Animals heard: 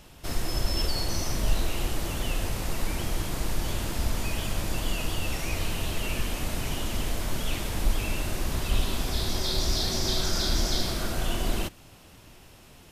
American Crow, Black-throated Green Warbler, Ovenbird, Red-eyed Vireo, Scarlet Tanager